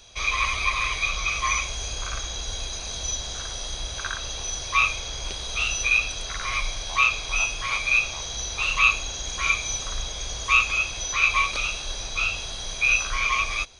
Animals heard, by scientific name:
Boana albomarginata, Phyllomedusa distincta